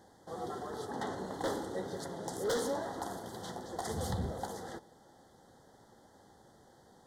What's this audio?
It’s been a long time since Olympic games were hold in Barna, but at the stadium there’s still people coming and going. Tourists come and go, from here to there shooting photos with their cameras. We hear clearly people’s steps as they walk on a heavy floor. Their voices are clear, with different intonations and on different languages. There’s also some people working hitting on some metallic stuff… And, of course, all of it, colored with an open and veeeeeeeeeeeeeery wide reverb, typical from a modern arena like this one…